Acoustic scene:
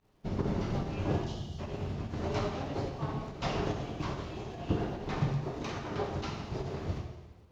subway station